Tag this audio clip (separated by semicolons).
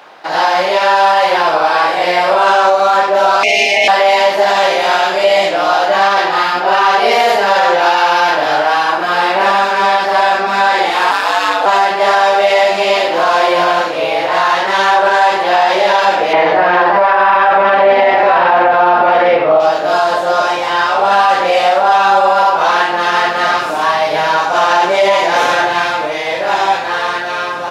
Mekong; Buddha; holy; field-recording; Monk; river; prayer; scripture; meditation; sensaikharam; Buddhism; Asia; chant; UNESCO; religion; Wat; temple; Laos; Sene; Luang; monastery; Lao; Luang-Prabang; Theravada; Prabang; Monks; pray; recite